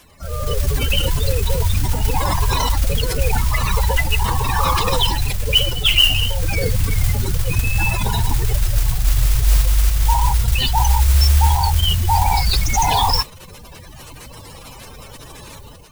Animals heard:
Common Bulbul